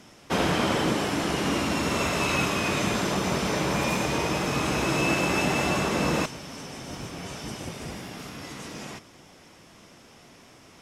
Jet Fighters and Helicopter Launches and Recoveries (Landings) on Aircraft Carrier
Source video description: Various launches and recoveries of aircraft aboard the USS George H. W. Bush (CVN 77)
air, aircraft, airplane, aviation, engine, helicopter, jet, landing, launch, loop, looping, motor, noise, plane, propeller, propulsion, recovery, speed, start